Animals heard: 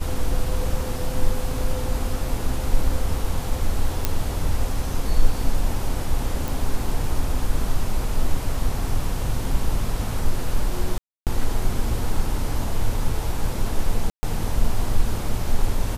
Black-throated Green Warbler